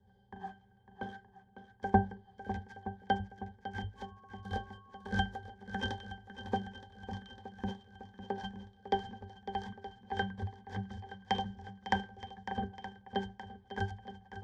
dicing an onion home April2012
I cook almost everyday and I love the crunch of dicing an onion. The recording has a bit of breathing noise and at one point I hit the recorder with my knife, but the bouncing sound it made was actually kind of pretty so I didn't clean it out. Recorded with a ZoomH2 for Dare12.
field-recording, dare-12, onion, repetition, dicing, crunch